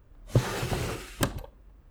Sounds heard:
drawer open or close, domestic sounds and home sounds